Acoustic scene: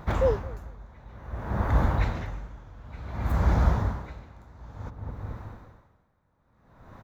street